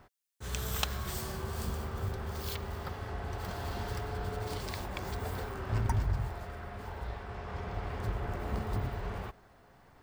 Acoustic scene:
car